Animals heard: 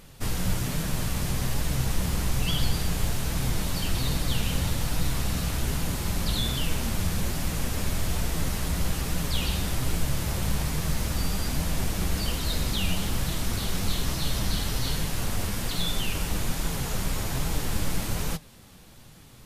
Black-throated Green Warbler, Blue-headed Vireo, Golden-crowned Kinglet, Ovenbird